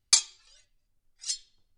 Sword noises made from coat hangers, household cutlery and other weird objects.